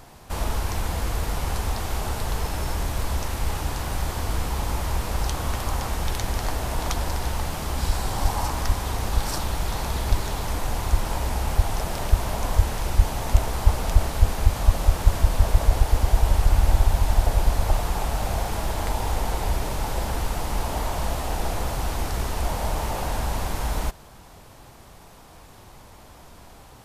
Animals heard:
Ovenbird